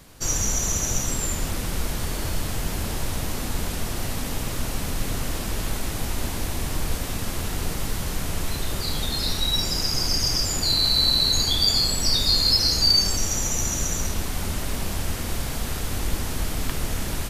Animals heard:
Winter Wren